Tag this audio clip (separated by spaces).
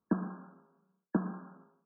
compression eq-ing restoration Snare